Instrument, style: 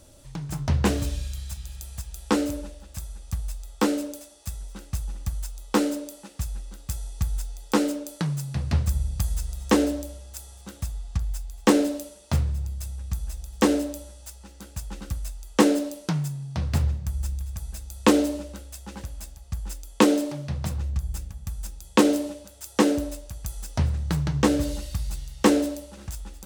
drum kit, afrocuban